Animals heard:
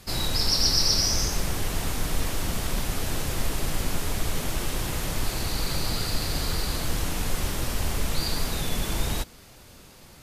Black-throated Blue Warbler, Eastern Wood pewee, Pine Warbler